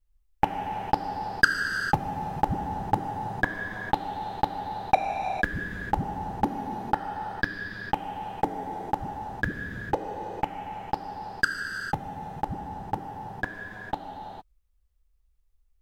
Create a new audi0 track.
Generate > Sine, 100Hz, amplitude : 1, 1m
From 0.00 to 0.20 of the track, apply Fade out effect
From 0.90 to 1.00 of the track, apply Fade in Effect
From 0.00 to 0.20 and 0.30 to 0.45 apply Click Track
From 0.20 to 0.30 apply a Pluck.
Normalize
electro, music, test